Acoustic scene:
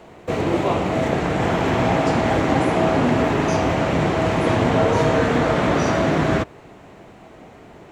subway station